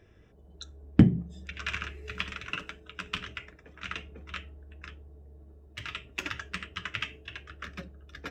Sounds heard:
keyboard typing